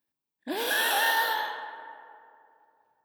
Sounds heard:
breathing, respiratory sounds